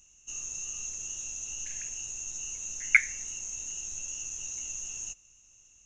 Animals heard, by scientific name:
Leptodactylus podicipinus, Pithecopus azureus